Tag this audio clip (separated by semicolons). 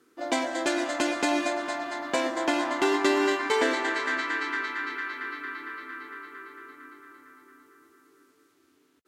keys; synth; loop; trance; melody